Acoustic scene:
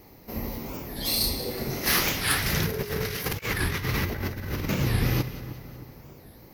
elevator